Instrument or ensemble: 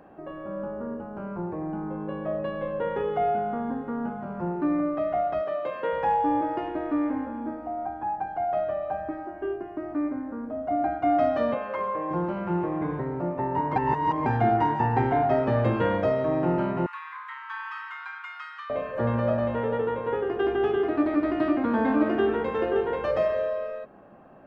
solo piano